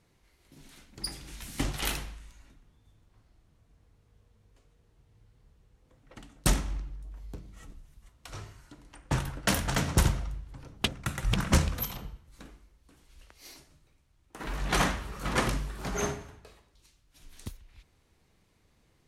Me opening and closing wooden blinds. Recorded with an iPhone mic.
open, blinds, close